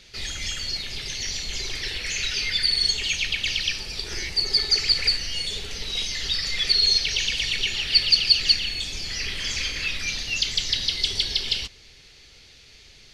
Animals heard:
Apapane, Iiwi, Omao